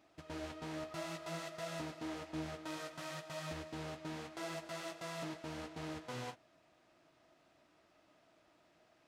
Cosmic Clip
dubstep, bigb, cosmic